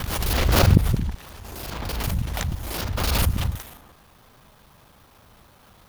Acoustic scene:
residential area